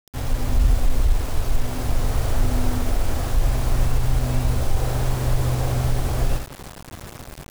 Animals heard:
Tufted Titmouse